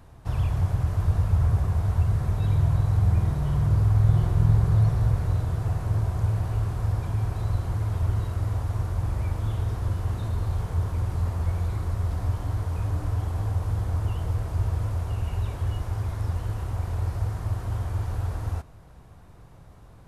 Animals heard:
Red-eyed Vireo, unidentified bird